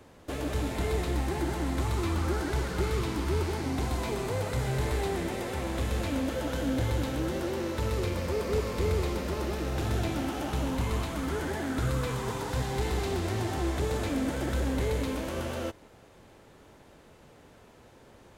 spacejamloop2of3
psychadelic but slightly mellow and spaced-out alien music. Three loops in the key of C, 120 bpm
alien, cool, galaxy, game, loop, mellow, music, pyschadelic, space, video, weird